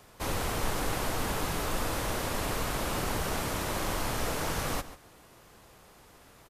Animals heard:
Dusky Flycatcher